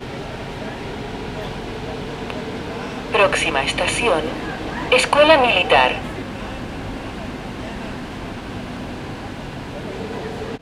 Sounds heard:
subway and metro and underground, rail transport, vehicle